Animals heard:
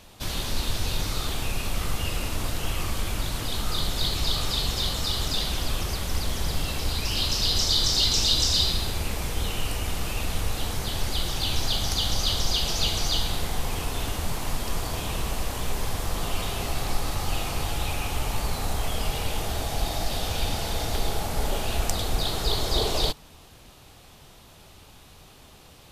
American Robin, Common Raven, Eastern Wood pewee, Great Crested Flycatcher, Ovenbird, Red-eyed Vireo